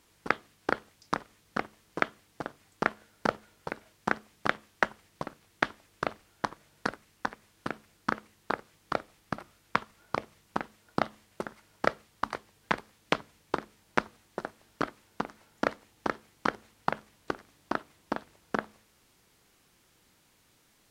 Hard-soled sneakers on a tile floor with a fast pace. Recorded using a Shure SM58 microphone.